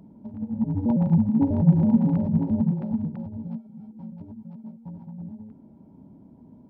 These sounds have been created in Ableton Live by a 'noise generating' VST which generates noise when fed any audio (or indeed, silence).
The audio signal then feedsback on itself. Sometimes some sort of filter was placed in the feedback loop and used to do filter sweeps.
I control some of the parameters in real-time to produce these sounds.
The results are to a great extent unpredictable, and sometimes you can tell I am fiddling with the parameters, trying to avoid a runaway feedback effect or the production of obnoxious sounds.
Sometimes I have to cut the volume or stop the feedback loop altogether.
On something like this always place a limiter on the master channel... unless you want to blow your speakers (and your ears) !
These sounds were created in Jul 2010.